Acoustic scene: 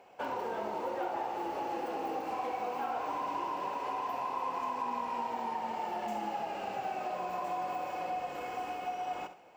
subway station